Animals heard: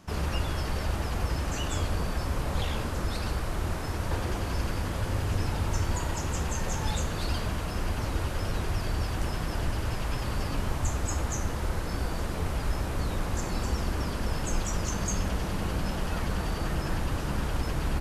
Orange-fronted Parakeet, Rufous-capped Warbler